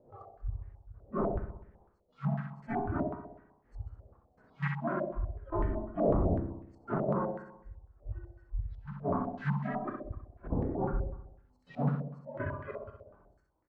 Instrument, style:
drum kit, hiphop